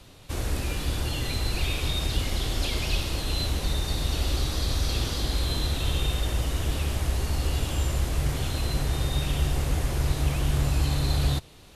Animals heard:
Black-capped Chickadee, Ovenbird, Red-eyed Vireo, Veery